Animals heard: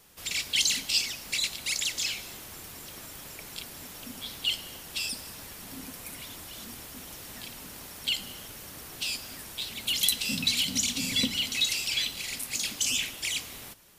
Fork-tailed Drongo, White-browed Sparrow-Weaver